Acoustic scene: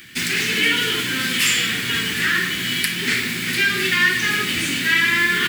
cafe